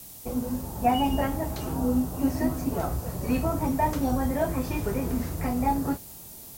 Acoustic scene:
subway